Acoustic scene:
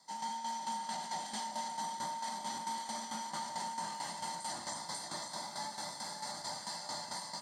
subway